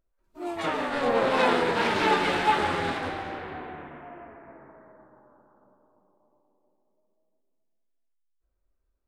Spaceship Fly-by, A
Messing around with some of my old recordings. This was created by scraping a violin bow on the lid of a metal container, layering multiple of the recordings on top of one another, adding reverberation, and then pitch shifting.
An example of how you might credit is by putting this in the description/credits:
The sound was recorded using a "H1 Zoom recorder" on 28th January 2017 and edited on 20th July 2017 in Cubase.
by, fly, fly-by, flyby, pass, plane, scifi, ship, space, spaceship